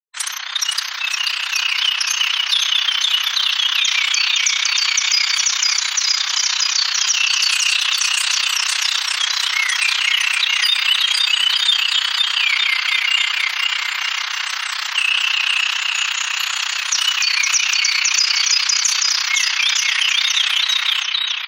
Morning forest near river and train 1
Sound of spring morning in forest. Birds are singing. A river flows nearby and a train runs in distance.
birds, river, train